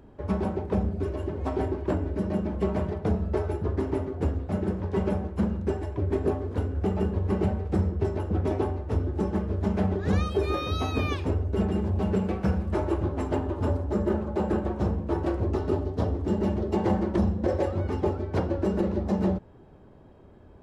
Sommersonnenwende Glastonbury Tor
We are to the Summer Solstice on Tor Hill, in Glastonbury